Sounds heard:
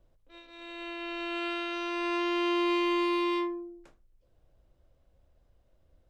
bowed string instrument, musical instrument, music